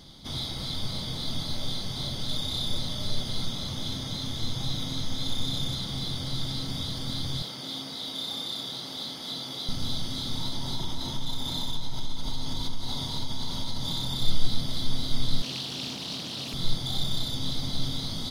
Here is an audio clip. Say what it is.
Ambience - outdoors at night, suburban, with crickets
Recording of general outdoor ambience with crickets chirping and various distant sounds such as heating and air systems running and car traffic.
ambiance, ambience, ambient, background-sound, crickets, field-recording, foley, general-noise, nature, night, outdoors, suburban